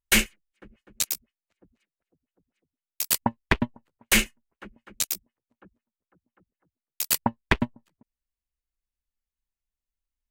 Massive Loop -50
An weird experimental loop with a minimal and minimal touch created with Massive within Reaktor from Native Instruments. Mastered with several plugins within Wavelab.
experimental, loop, minimal, drumloop, 120bpm